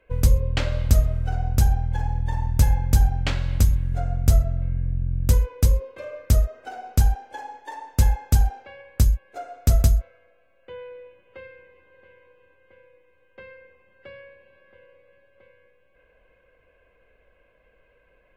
Hip-Hop loop #17
Rap beat loop in which I used piano samples. Created in LMMS.
kick, Hip-Hop, rap, drum, piano, loop, beat, bass, music